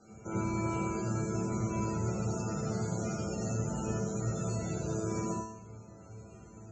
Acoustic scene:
elevator